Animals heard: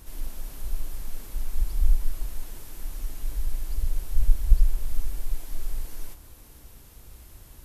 American Pipit